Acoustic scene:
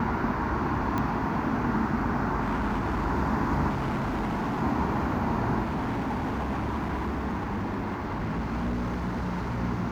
street